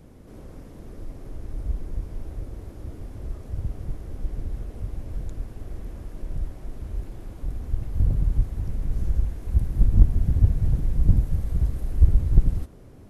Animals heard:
Canada Goose